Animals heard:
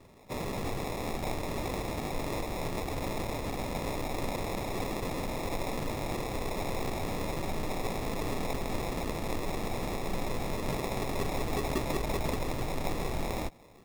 Hawaii Amakihi, Red-billed Leiothrix